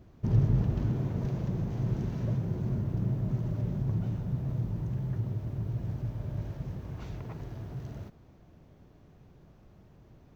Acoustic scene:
car